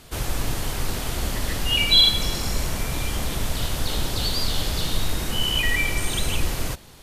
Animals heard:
Eastern Wood pewee, Hermit Thrush, Ovenbird, Red-eyed Vireo, Wood Thrush